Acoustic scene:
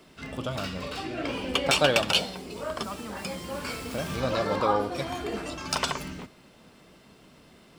restaurant